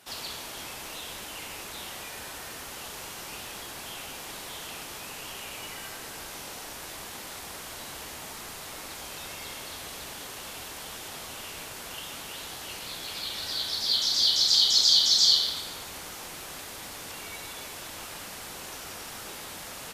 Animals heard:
Ovenbird, Scarlet Tanager, Wood Thrush